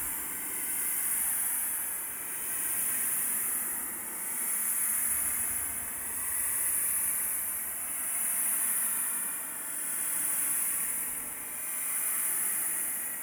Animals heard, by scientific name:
Tettigonia viridissima